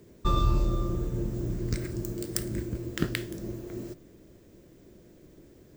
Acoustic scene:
elevator